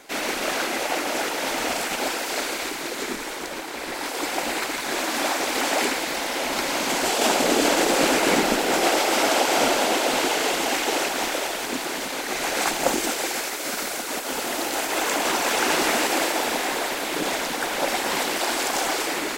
Hel(l) Sea!
Recording of the sound of the Baltic Sea taken on the 17th of April 2021 in Hel, Poland.
Warning! Due to the windy weather, the sound is scrapped sometimes.